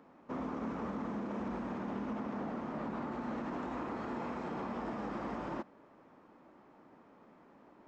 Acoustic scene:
residential area